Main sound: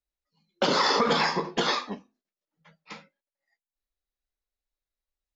cough